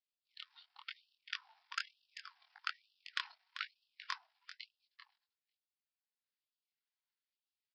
Moving, female steps.